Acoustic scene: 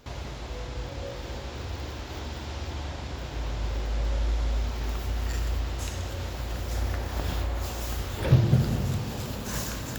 elevator